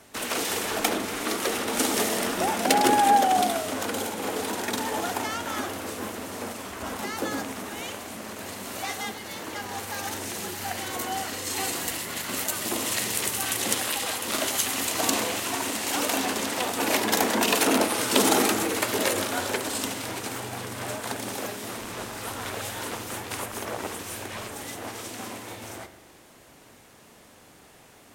crowd ext medium winter scraping steps and plastic sleds snowsuits swish quebecois voices
snowsuits, scraping, sleds, crowd, plastic, winter, voices, medium, quebecois, swish, ext, steps